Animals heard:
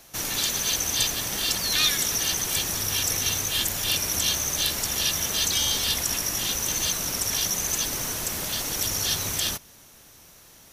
Egyptian Goose